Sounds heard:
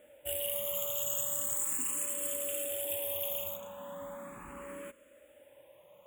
running water, vacuum cleaner